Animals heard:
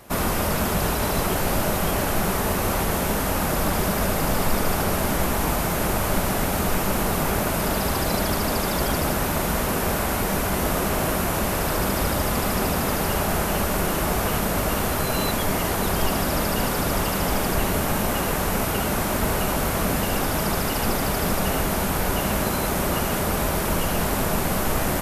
Dark-eyed Junco, White-crowned Sparrow